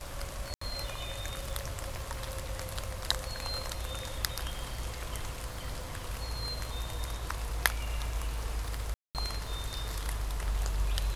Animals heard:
Black-capped Chickadee, Wood Thrush